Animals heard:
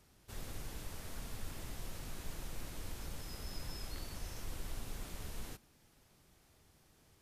Black-throated Green Warbler